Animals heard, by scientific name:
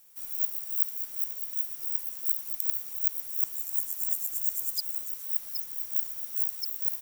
Metrioptera saussuriana